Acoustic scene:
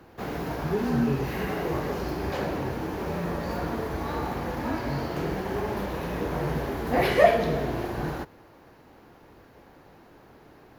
subway station